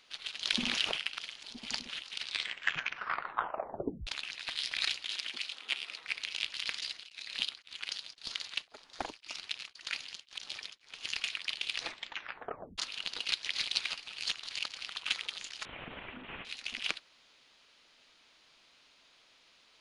Crujido Papel
Field recording of paper noises